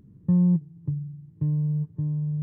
recording by me for sound example for my course.
bcl means loop because in french loop is "boucle" so bcl
bass, loop